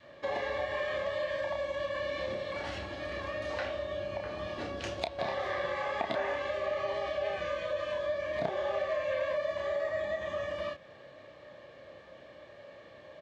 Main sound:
mosquito